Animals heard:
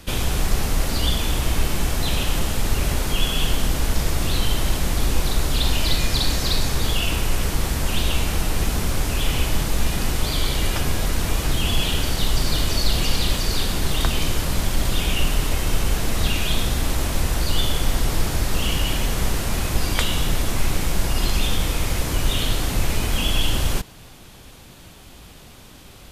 Ovenbird, Red-eyed Vireo